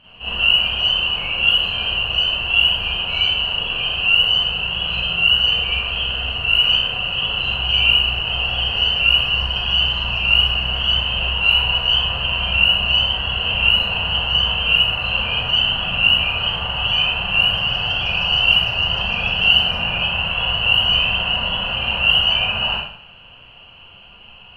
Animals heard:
Swamp Sparrow